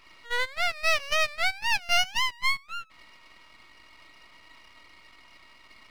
sonokids-omni 25
abstract, analog, analogue, beep, bleep, cartoon, comedy, electro, electronic, filter, fun, funny, fx, game, happy-new-ears, lol, moog, ridicule, sonokids-omni, sound-effect, soundesign, speech, strange, synth, synthesizer, toy, weird